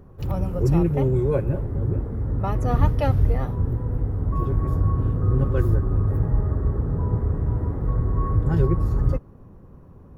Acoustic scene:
car